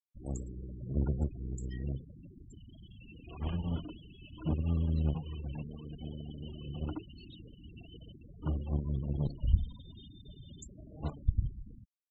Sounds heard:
bird vocalization and bird call and bird song, bird, wild animals, animal